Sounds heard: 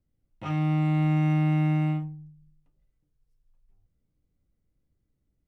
bowed string instrument, musical instrument, music